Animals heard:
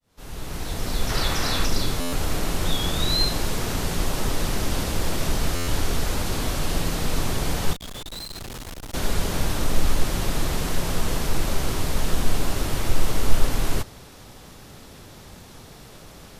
Eastern Wood pewee, Ovenbird